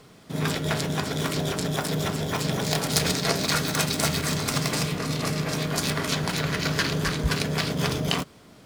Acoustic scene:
restroom